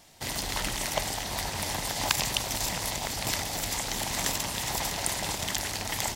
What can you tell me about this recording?
BS Swarm of roaches
A disgusting sound of a real box of cockroaches crawling next to a microphone. Enjoy!
disgusting, crawling, insects, Swarm, cockroaches